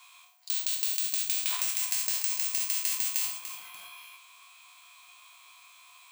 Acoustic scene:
kitchen